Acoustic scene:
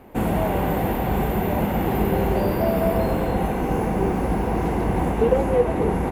subway